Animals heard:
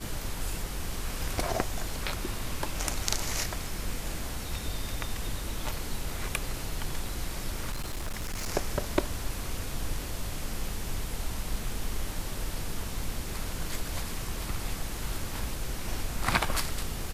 Winter Wren